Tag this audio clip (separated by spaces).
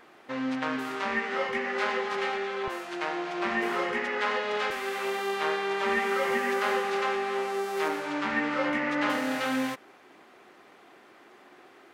electro loop triphop trip hop voice